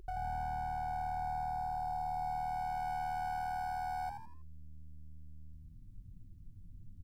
beeeeeeeeeep. Time of Death: 9:37 PM (date the sound was uploaded)
A simple sawtooth and sine mix produced on a midi interface in REAPER with ReaSynth.